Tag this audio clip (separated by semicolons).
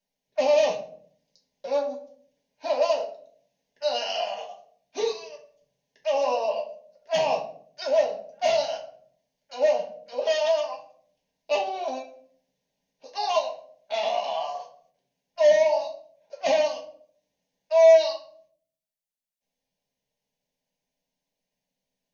hurt; wounded; yell; man; male; warrior